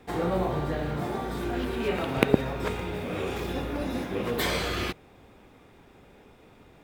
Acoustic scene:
cafe